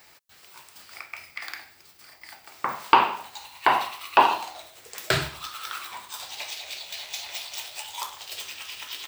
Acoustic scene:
restroom